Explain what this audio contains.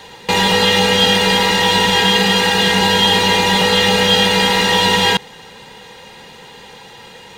Created using spectral freezing max patch. Some may have pops and clicks or audible looping but shouldn't be hard to fix.
Sound-Effect, Still, Atmospheric, Background, Freeze, Perpetual, Everlasting, Soundscape